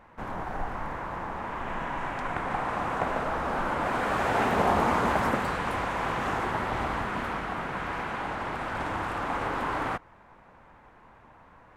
cars passing on a busy street (left to right)
Cars passing by on this intersection near my house. Hope this is useful to you, I'd love to see how you use it!